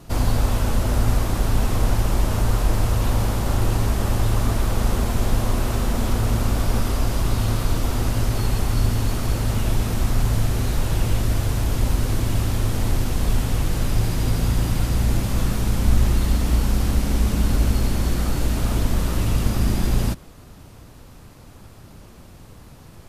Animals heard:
Dark-eyed Junco, Golden-crowned Kinglet